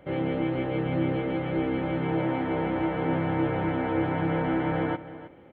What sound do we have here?
Dark ambient drone created from abstract wallpaper using SonicPhoto Gold.